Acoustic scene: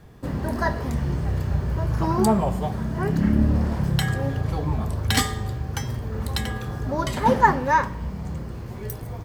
restaurant